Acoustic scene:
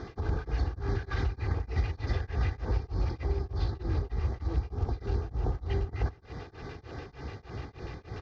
park